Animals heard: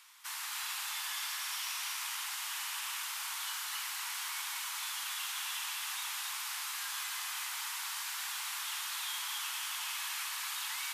Black-throated Blue Warbler, Veery